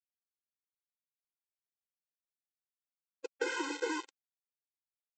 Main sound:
cough